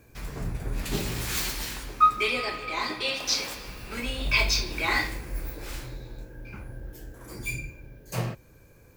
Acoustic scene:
elevator